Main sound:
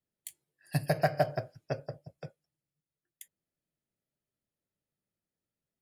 laughter